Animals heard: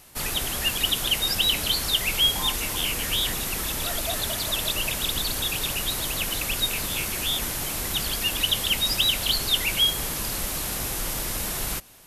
House Finch, Wild Turkey